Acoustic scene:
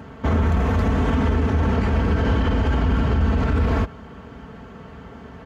street